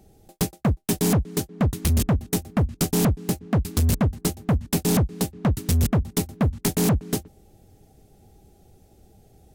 Drums loop Massive 120BPM-05
120bpm, drums, loop